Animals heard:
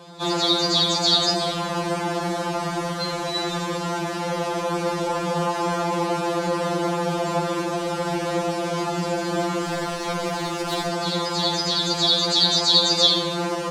Black-capped Chickadee, Ovenbird